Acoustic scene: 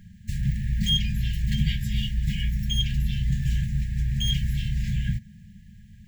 bus